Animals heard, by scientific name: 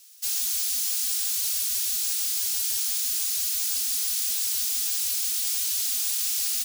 Chorthippus biguttulus